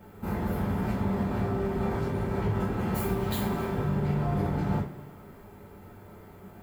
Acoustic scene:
cafe